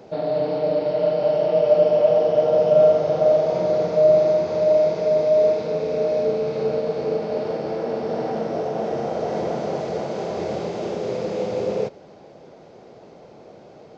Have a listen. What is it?
Granular drone with a low-pitched base and occasional higher pitches swells.